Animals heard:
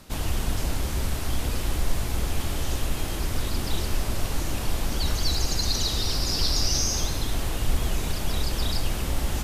Black-throated Blue Warbler, Chestnut-sided Warbler, Indigo Bunting, Mourning Warbler